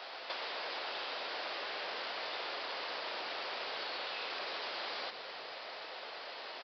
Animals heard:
Blue-headed Vireo